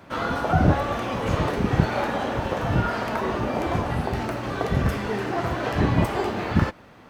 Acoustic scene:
crowded indoor